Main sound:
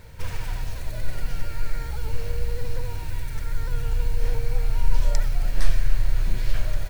mosquito